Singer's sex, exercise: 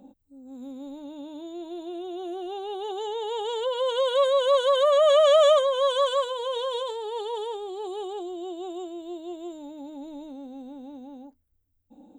female, scales